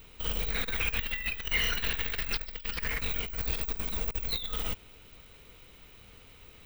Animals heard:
Apapane